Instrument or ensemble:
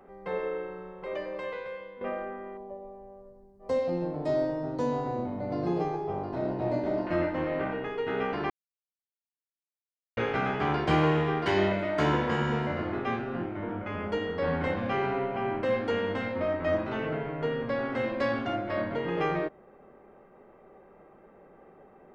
solo piano